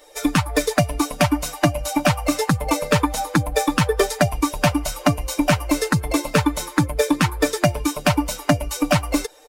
A loop with decent dynamics to add stuff on